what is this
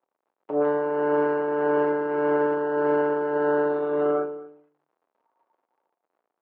Sax Tenor - D3
Part of the Good-sounds dataset of monophonic instrumental sounds.
instrument::sax_tenor
note::D
octave::3
midi note::38
good-sounds-id::4971
D3, good-sounds, multisample, neumann-U87, sax, single-note, tenor